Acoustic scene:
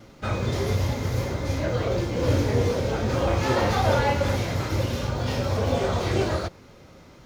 crowded indoor